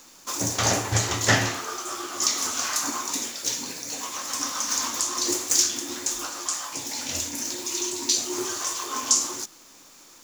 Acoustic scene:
restroom